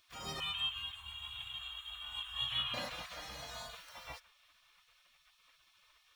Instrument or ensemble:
accompanied violin